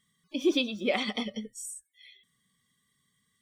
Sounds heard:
female speech and woman speaking, speech, human voice